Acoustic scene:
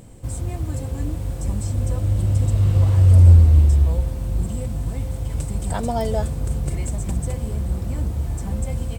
car